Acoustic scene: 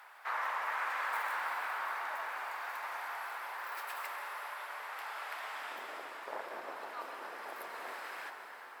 street